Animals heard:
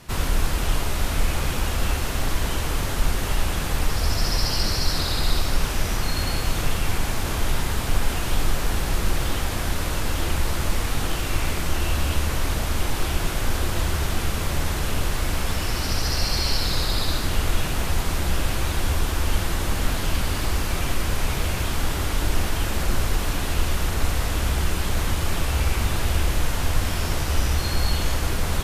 American Robin, Black-throated Green Warbler, Pine Warbler